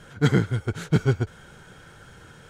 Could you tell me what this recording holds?
Uh huh huh - Weird Male Laugh
My buddy laughs all weird. Nothing clever to say here. It's just weird. Why is he laughing like that? Stop.